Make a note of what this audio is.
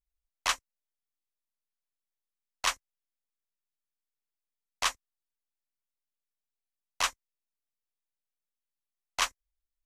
Clap 2, 110 BPM
Clap, Trap, Hard